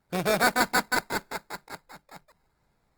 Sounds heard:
laughter, human voice